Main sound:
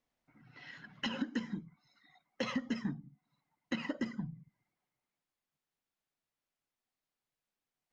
cough